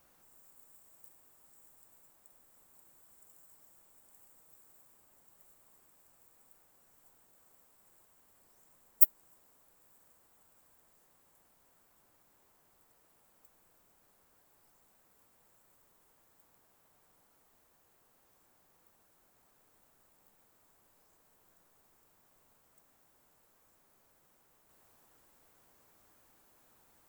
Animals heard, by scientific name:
Steropleurus andalusius